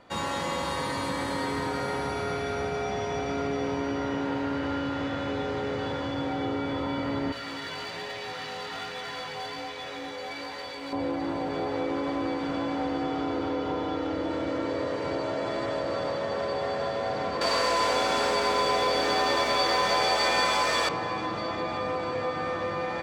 stump pad 2
A very noisy field recording of instruments on a crowded street fed through a granulizer.
sci-fi, atmosphere, horror, breathy, detuned, noise, evil, pad